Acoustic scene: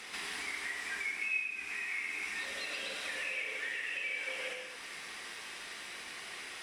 park